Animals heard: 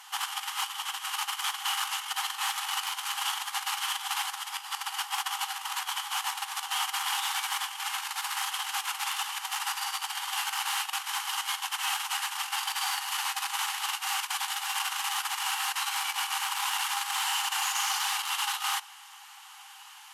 Canada Goose